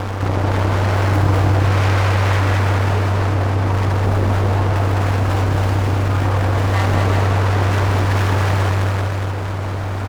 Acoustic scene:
restaurant